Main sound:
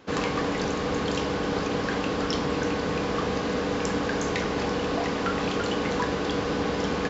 pump